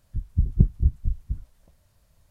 Low frequency thumps
brush, hits, objects, random, scrapes, taps, thumps, variable